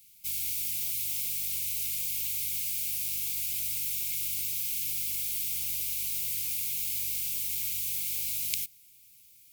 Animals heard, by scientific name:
Poecilimon zimmeri